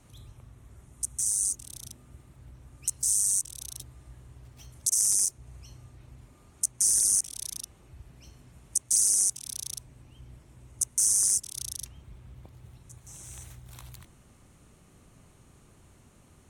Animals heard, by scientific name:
Yoyetta cumberlandi